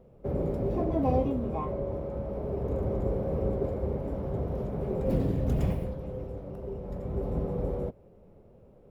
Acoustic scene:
bus